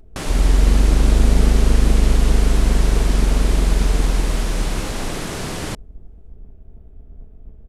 A long monster roar.